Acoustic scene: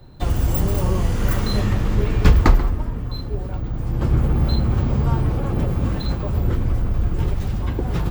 bus